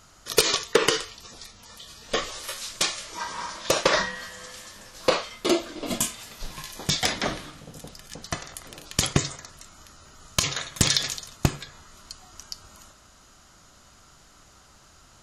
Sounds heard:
frying (food), domestic sounds and home sounds